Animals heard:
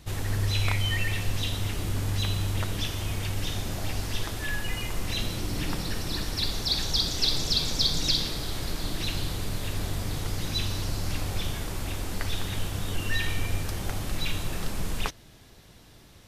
American Robin, Hermit Thrush, Ovenbird, Pine Warbler